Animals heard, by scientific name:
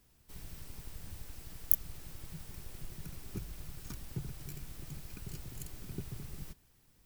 Metrioptera brachyptera